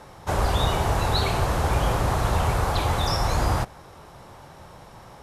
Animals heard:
Gray Catbird